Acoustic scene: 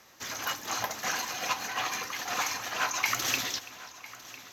kitchen